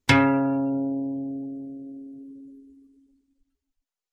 Single note played on an acoustic guitar from bottom E to the next octave E